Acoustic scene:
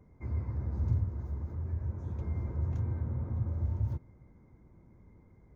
car